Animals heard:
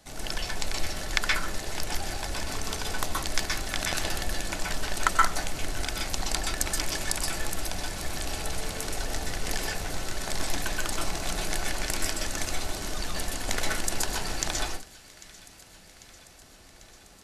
Hawaiian Petrel